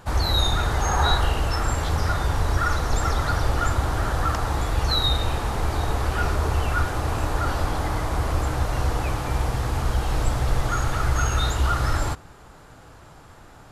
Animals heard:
American Crow, Black-capped Chickadee, Red-winged Blackbird, Song Sparrow, Yellow Warbler